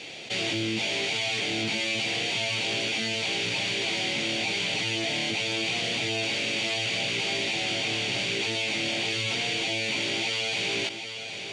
REV LOOPS METAL GUITAR 10
rythum guitar loops heave groove loops
heavy, metal, guitar, thrash, rock, groove